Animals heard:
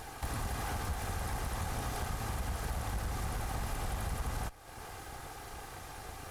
American Crow